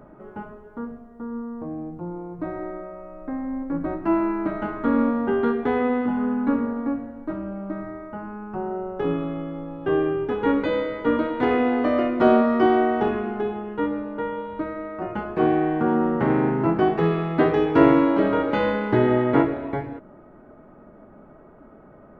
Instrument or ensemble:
solo piano